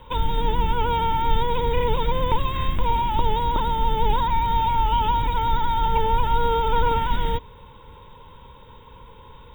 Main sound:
mosquito